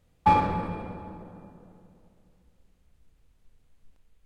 Clang (mod)
I combined and modified editor_adp's "Clang 2" and "Clang 4" into something more impactful.
clang, hit, impact, reverb, steel